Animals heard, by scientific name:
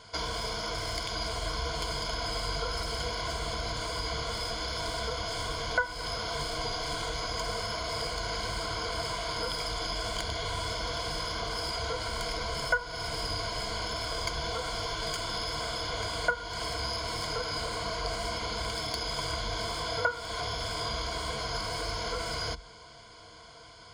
Boana faber